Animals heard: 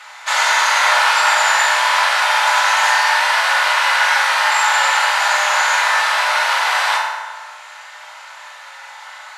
Black-capped Chickadee